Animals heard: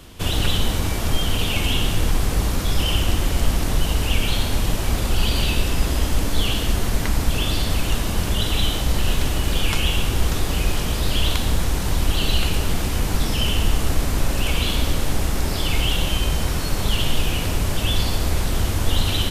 Hermit Thrush, Red-eyed Vireo